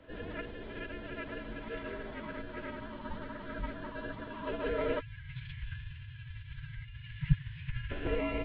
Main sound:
mosquito